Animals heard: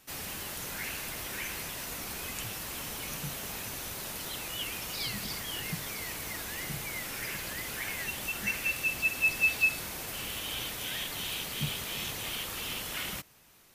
Sulphur-breasted Bushshrike